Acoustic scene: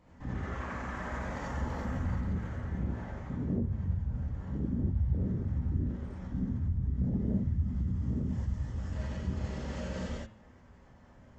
street